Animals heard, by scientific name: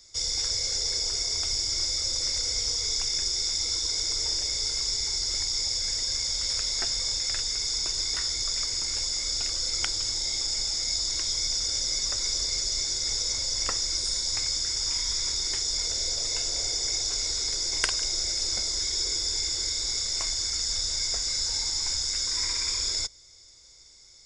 Boana albopunctata